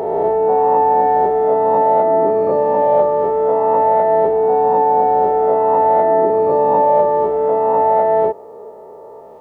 Piano loops 057 octave up short loop 120 bpm
pianomusic, music, samples, Piano, reverb, loop, simplesamples, free, bpm, 120bpm, 120, simple